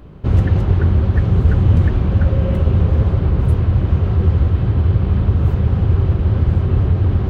Hyundai I40 1.7 CRDI Fahrt
This is a highway drive with my Hyundai I40 1.7 CRDI getting off the highway stopping at a gass station, getting out of the vehicle and back in. Have fun with it!